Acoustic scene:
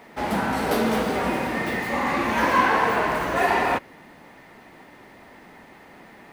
subway station